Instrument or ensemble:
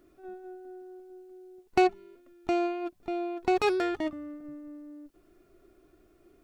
acoustic guitar